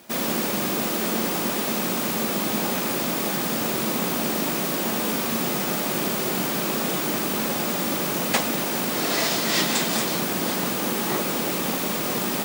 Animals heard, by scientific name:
Chorthippus eisentrauti